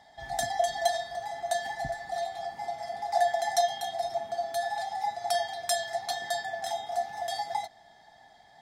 AMB - cowbells Mono
Recording of cowbells @ galician mountains,
Sennheiser 416 @ zoom h4n.
cow, nature, galicia, Ambience